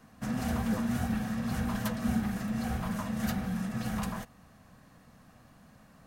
cross-trainer piezo
exercising on a cross-trainer at medium speed.
2x piezo-> TC SK48.
cardiovascular, cross-trainer, exercise, exercising, fitness, health, healthy, machine, Piezo, stereo, workout, workout-machine